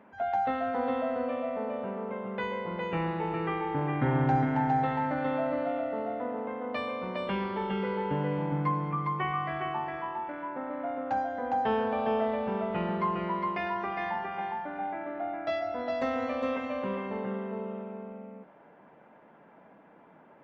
another piano snippet like a day dream
piano, melody